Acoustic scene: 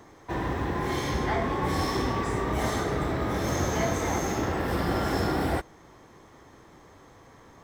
subway